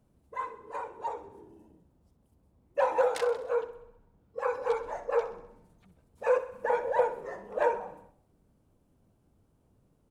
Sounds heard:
bark, dog, domestic animals and pets, animal